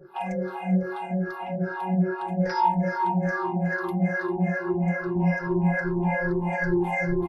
Revelation and Awe
I was trying to make some floaty meditation type music like people use for hypnotherapy and yoga and stuff but accidentally made something fractionally too menacing. To me it sounds like something you might have in the background of a scene where viewer is contemplating an unexpected cosmic vastness or an ancient alien artefact or something otherwise mindblowing but also potentially existentially threatening.
horror, space, galaxy, film, cosmic, exegetical, interstellar, interstitial, cinema, cinematic, atmosphere